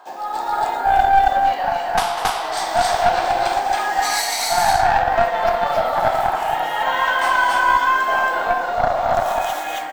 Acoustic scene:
crowded indoor